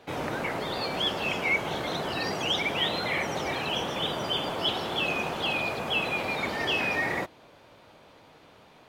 Blackbird&Starling
Blackbird and starling singing at dawn.
blackbird, dawn, bird-song, birds, starling